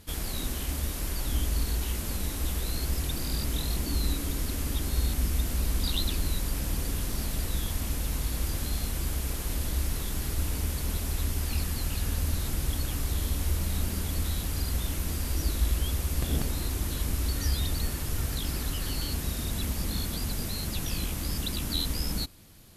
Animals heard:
Eurasian Skylark